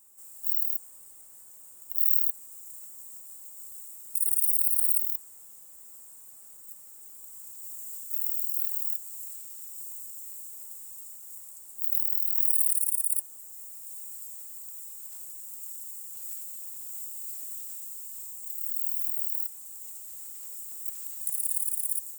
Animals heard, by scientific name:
Saga hellenica